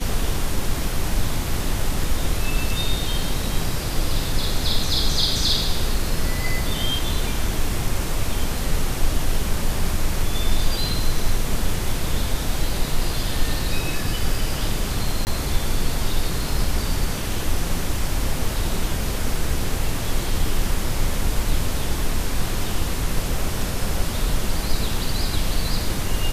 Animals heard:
Common Yellowthroat, Hermit Thrush, Ovenbird, Red-eyed Vireo, Winter Wren